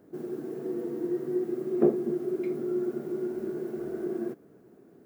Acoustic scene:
subway